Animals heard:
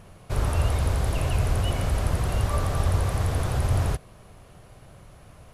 Canada Goose